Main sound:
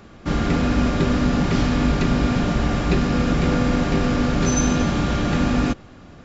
slide rail